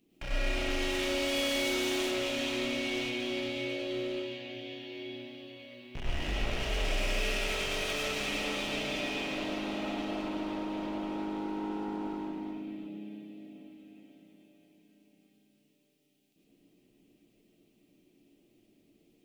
Haunting Music 1
approaching, beat, cracking, dark, evil, future, futureistic, futuristic, fx, glitch, haunted, haunting, idm, orchestral, piano, planetary, sound-effects, space, spacy, spook, spooky, star, stars, strings, threat, threatening, war